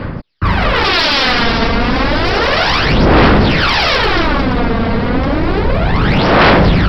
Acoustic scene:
car